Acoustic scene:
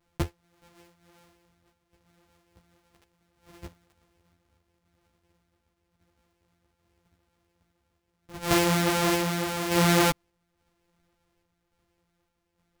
restroom